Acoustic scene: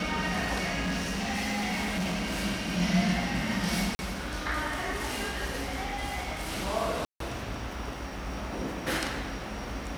cafe